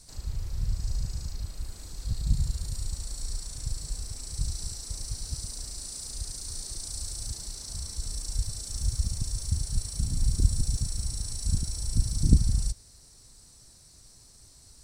chirp desert creature
sound of a desert creature which i didn't find out yet what's the name of it or even how it looks like. sounds like that anyway. i'll post an update asaifo or please, share if you happen to know :)
animal, chirp, creature, frequency, high-pitch, long